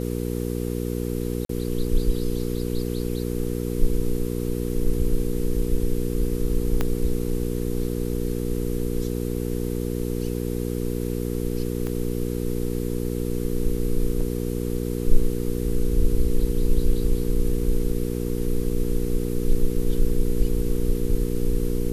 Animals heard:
Hawaii Amakihi, House Finch